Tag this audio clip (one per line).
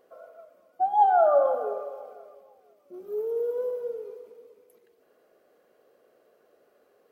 scream
funny
ghost
scary
souls